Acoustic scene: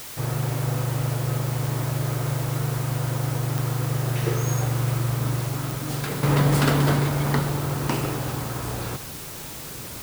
elevator